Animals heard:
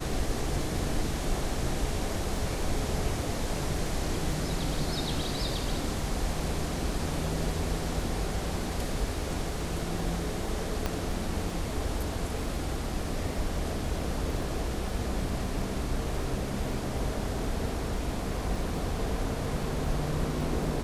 Common Yellowthroat